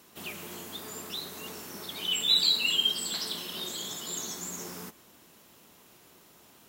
Natural ambiance with singing birds, buzzing insects. Recorded at 1000 m above the sea on Sierra de las Nieves Natural Park, near Ronda (S Spain) during an unusually warm autumn. Sennheiser MKH60 + MKH30 into Shure FP24 preamplifier, PCM M10 recorder. Decoded to Mid-side stereo with free Voxengo VST plugin